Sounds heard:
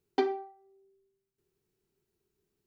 bowed string instrument, musical instrument, music